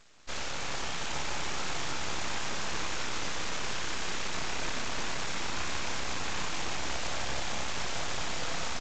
The Garwood M134G Minigun demo by R&R; Exotic Machines. Audio from HDV camera mics, 4 feet from gun.